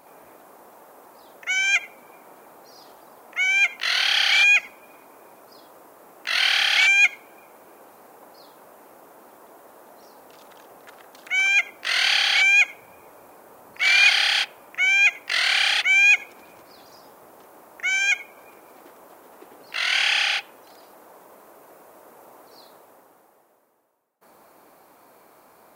Clark's Nutcrackers 02
Some Clark's Nutcrackers socializing in a tree on the side of a mountain at approximately 7500 feet.
Recorded with a Sennheiser 8060 into a modified Marantz PMD661.
field-recording, clarks-nutcracker, nature, geotagged, outside, bird-call, birds